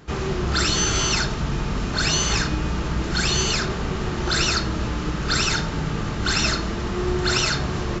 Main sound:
slide rail